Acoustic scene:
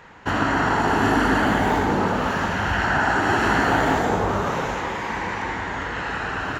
street